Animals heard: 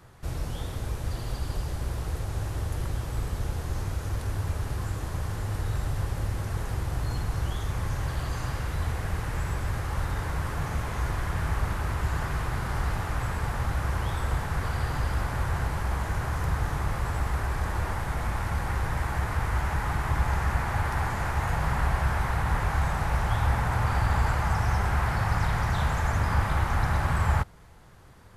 Eastern Towhee, unidentified bird